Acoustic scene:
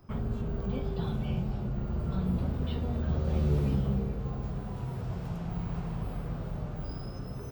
bus